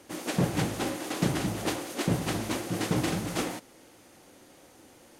120526-000 samba bateria rehearsal mangueira style
Samba batucada rehearsal at the Berlin Carnival of Cultures June 2012 (Karneval der Kulturen). The band is playing the rhythm style of the Samba school of Mangueira from Rio de Janeiro, Brazil. Zoom H4n